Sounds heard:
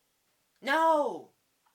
speech, human voice